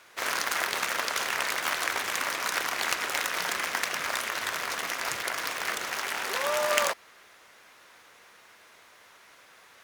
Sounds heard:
applause, human group actions